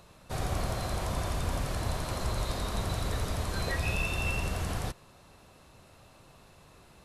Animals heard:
Red-winged Blackbird